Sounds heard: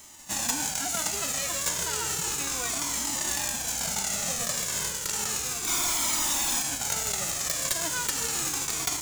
livestock and farm animals and working animals, animal